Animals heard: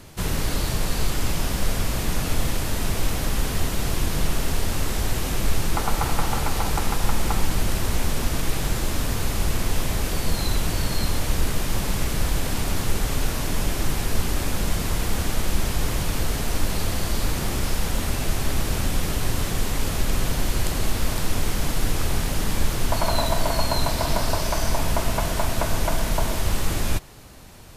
Black-throated Blue Warbler, Yellow-bellied Sapsucker